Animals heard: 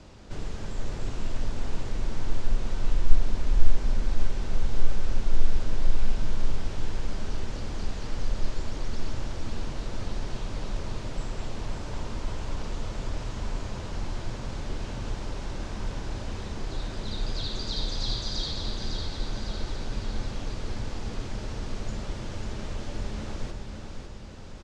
Black-and-white Warbler, Nashville Warbler, Ovenbird